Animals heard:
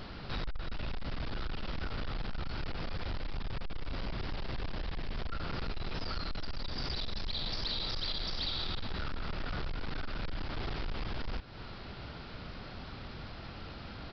American Crow, Black-throated Blue Warbler, Ovenbird